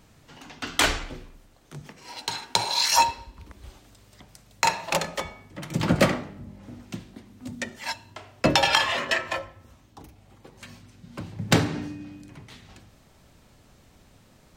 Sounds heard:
cutlery dishes, door open close, footsteps, microwave